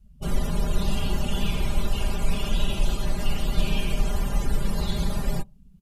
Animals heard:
Red-eyed Vireo, Scarlet Tanager